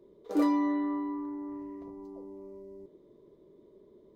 Mandolin Strum High G Chord
me playing my weber mandolin with a high g strum
chord, folk, g, major, Mandolin, strum